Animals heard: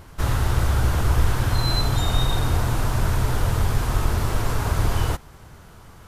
Black-capped Chickadee